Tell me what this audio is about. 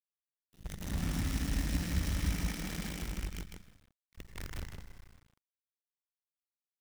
Deep Monster Growl
Multiple layers of downpitched vocals, recorded via Rode NT2A -> Focusrite Liquid Saffire 56.
Editing and Mixing in Ableton Live 9.
beast, creature, deep, demon, growl, growling, monster, roar, scary, snarl, sub